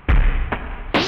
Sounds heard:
scratching (performance technique), musical instrument, music